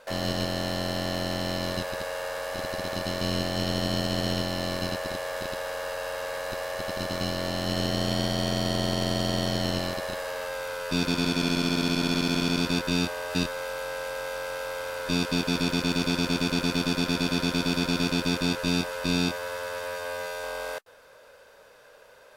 Same sort of settings on the monotron and effects, but this time I swept the frequency of the main monotron oscillator. At low frequencies the sound becomes unstable and breaks into a pulsating noise.
The headphones output from the monotron was fed into the mic input on my laptop soundcard. The sound was frequency split with the lower frequencies triggering a Tracker (free VST effect from mda @ smartelectronix, tuned as a suboscillator).
I think for this one also the higher frequencies were fed to Saro (a free VST amp sim by antti @ smartelectronix).